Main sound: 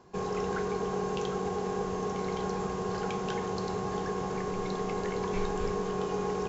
pump